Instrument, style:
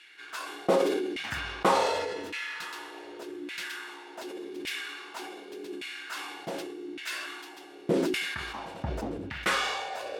drum kit, jazz